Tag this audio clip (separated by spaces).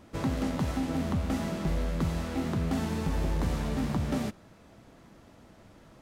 80s 90s action adventure electro electronic gamedev games gaming hotline-miami indiedev indiegame miamivice music ndnn NeitherDaynorNight platformer retro retrowave song soundtrack synth Synthwave techno video-game